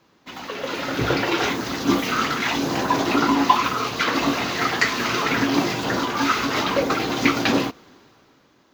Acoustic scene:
kitchen